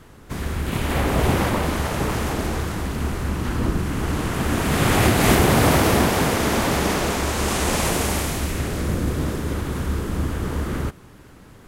A fine stereo recording -in my opinion, of the North Sea in Denmark on a warm summerday last year. Nothing else just waves. Recorded with my SP-BMC-12 Sound Professionals Binaural Microphones and a minidisc. Very nice with headphones -good for relaxing and calming the mind :-)
test, water